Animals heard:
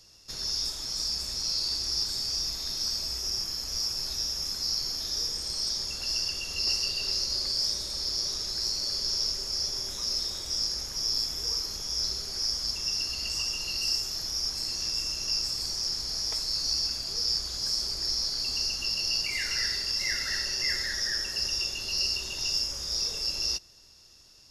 Amazonian Motmot, Buff-throated Woodcreeper